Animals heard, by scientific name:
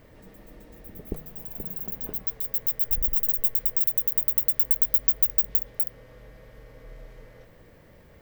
Isophya rectipennis